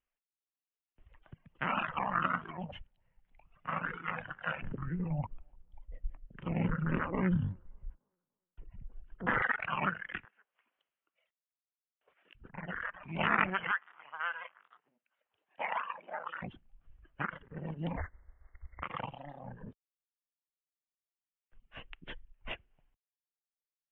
Solo Zombie 8
Single groaning zombie. Syncs at 08.24.14
undead, dead-season, voice, groan, monster, zombie, solo, horror